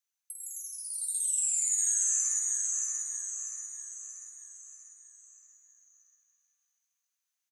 Bar Chimes V6 - Aluminium 8mm - wind
Recording of chimes by request for Karlhungus
Microphones:
Beyerdynamic M58
Clock Audio C 009E-RF
Focusrite Scarllet 2i2 interface
Audacity
bar, bell, chime, chiming, glissando, metal, orchestral, ring, wind-chimes, windchimes